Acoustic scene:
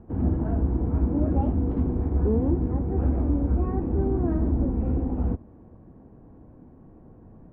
subway